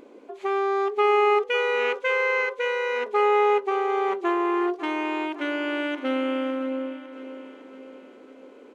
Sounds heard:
wind instrument and woodwind instrument, musical instrument, music